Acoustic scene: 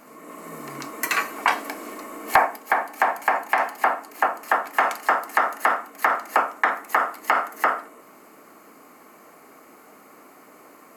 kitchen